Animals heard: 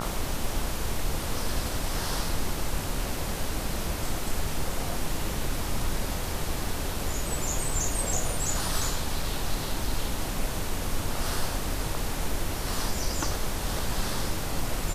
American Redstart, Blackburnian Warbler